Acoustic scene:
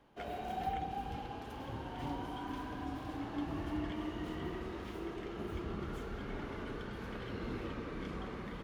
subway station